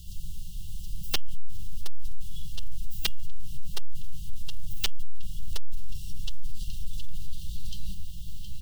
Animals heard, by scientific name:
Poecilimon elegans